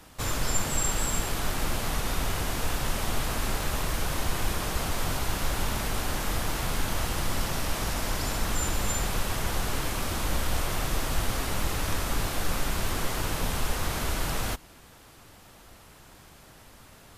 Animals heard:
Golden-crowned Kinglet, Northern Parula